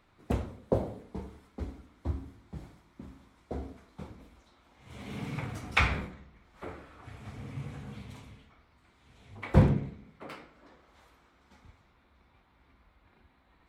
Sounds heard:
footsteps, wardrobe drawer open close